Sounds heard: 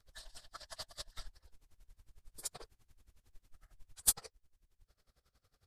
liquid